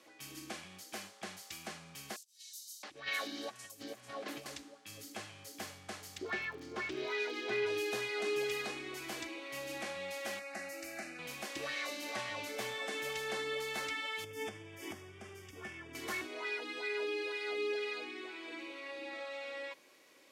sexy funk + strings & piano
It starts as sexy funk, turns into sad piano, and goes back to a mixture of both. Is this something people crave for? I don't know.
This is a part of a song from a soundtrack (51 songs, 2+ hours of music) I made to The Legend of Zelda - Ocarina of Time. Yes, that game already has a soundtrack, but I made a new one.